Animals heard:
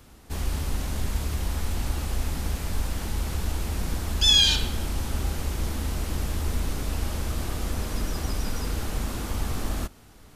Blue Jay, Yellow-rumped Warbler